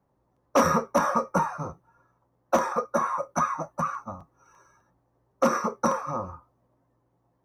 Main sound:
cough